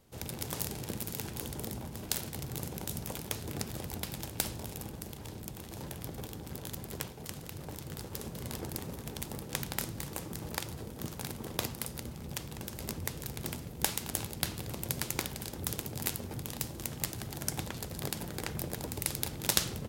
Nuotio luolan suulla / Campfire at the mouth of a cave, burning, flames crackle, some echo of the cave
Nuotio palaa, tulen ritinää ja rätinää. Hieman luolan kaikua.
Paikka/Place: Suomi / Finland / Ahvenanmaa, Askö
Aika/Date: 19.05.1988
Luola, Finnish-Broadcasting-Company, Field-Recording, Tuli, Cave, Tulitikku, Crackle, Nuotio, Cracking, Hum, Suomi, Soundfx, Liekit